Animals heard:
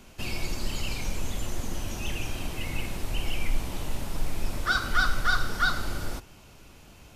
American Crow, American Robin, Black-and-white Warbler, Chestnut-sided Warbler